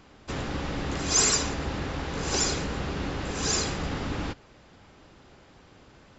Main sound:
slide rail